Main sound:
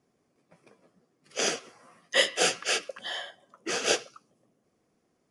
sniff